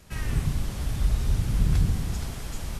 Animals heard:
Long-tailed Manakin